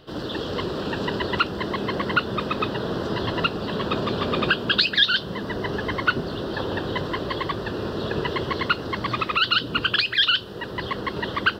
western kingbird spring2001
Recorded Spring, 2001.